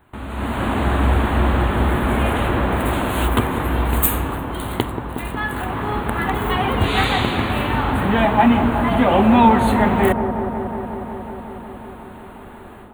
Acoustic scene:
park